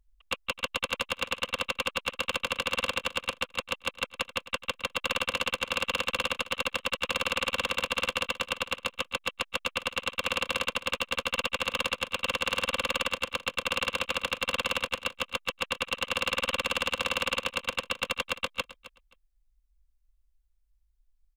Geiger Counter Clicks
The sound of a geiger counter. Simulated, using Benboncan's beautiful click sound and bash and sox to create a semi-random, organic feel to it.
Plaintext:
HTML: